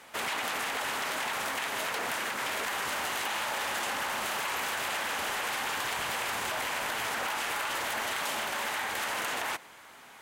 Rain On a Tin Roof LOOP
At the request of another freesounder, here is an infinitely-seamless-loopable version of "Rain_On_a_Tin_Roof". Details - My front veranda roof is tin and it was raining so I stood under it holding a Rode NT4 mic in close proximity to the underside of the roof. Filtering this sound will change the perceived roof type. This is a stereo recording. The NT4 was connected to an Edirol R-09 mic-in (15 level setting).